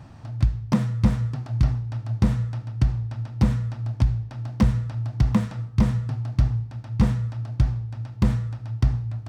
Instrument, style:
drum kit, rock